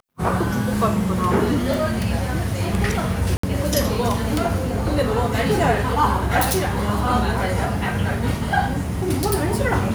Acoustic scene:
restaurant